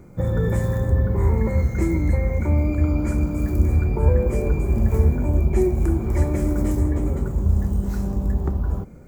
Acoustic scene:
car